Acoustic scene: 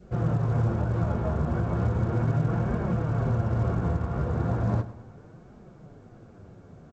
subway